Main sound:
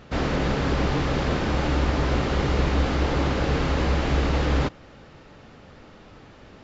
fan